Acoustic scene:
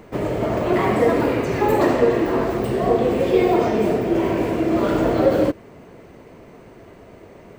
subway station